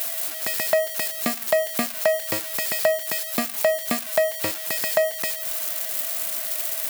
pss-130 rhythm latin
A loop of the latin rhythm from a Yamaha PSS-130 toy keyboard. Recorded at default tempo with a CAD GXL1200 condenser mic.
electronic, keyboard, loop, percussion, Portasound, PSS-130, PSS130, rhythm, toy, Yamaha